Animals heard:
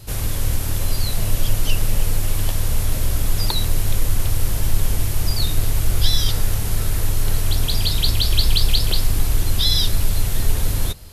Hawaii Amakihi, Warbling White-eye